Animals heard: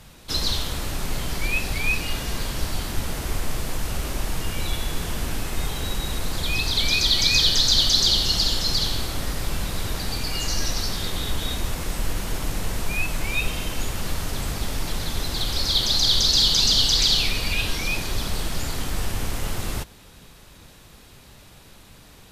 Black-capped Chickadee, Ovenbird, Tufted Titmouse, Wood Thrush